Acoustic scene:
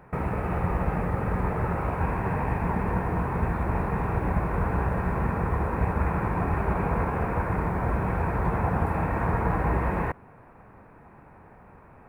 street